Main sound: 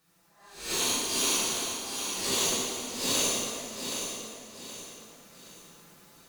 sniff